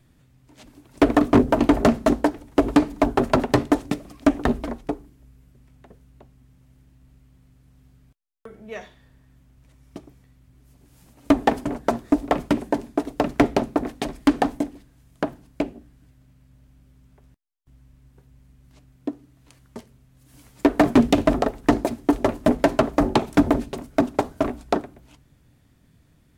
Running Footsteps on Wood Stairs
HIGH VOLUME WARNING. Foley recording of a person running up/down hardwood stairs with sneaker shoes on (specifically Vans).
step, floor, foley, foot, wood, stair, creaky, shoes, squeaking, hardwood, running, stairs, footsteps, shoe, steps, walk, run, feet